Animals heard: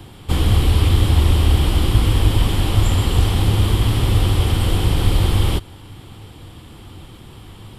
Black-capped Chickadee